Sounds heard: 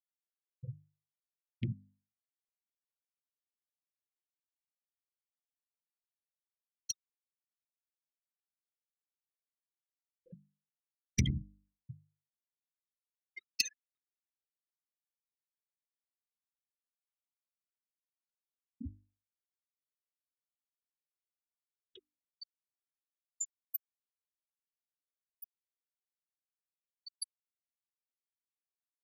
door open close, footsteps, keychain, light switch